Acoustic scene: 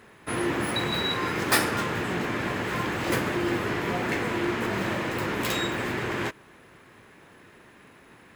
subway station